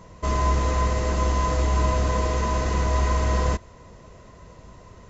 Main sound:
fan